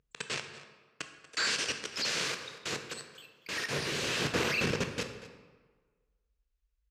Results from running randomly-generated neural networks (all weights in neuron connections start random and then slowly drift when generating). The reason could be input compression needed for network to actually work. Each sound channel is an output from two separate neurons in the network. Each sample in this pack is generated by a separate network, as they wasn’t saved anywhere after they produce a thing. Global parameters (output compression, neuron count, drift rate etc.) aren’t the same from sample to sample, too.
glitch, lo-fi, digital, noise, harsh, neural-network, random